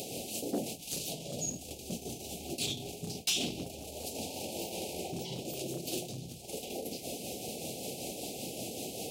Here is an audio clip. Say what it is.
cm south london binaural 2005
Binaural recordings made in South London, Autumn 2005. Home-made stealth binaural mic/headphones, Sony MZ-R37 Mini-Disc recorder.
london, field-recording, binaural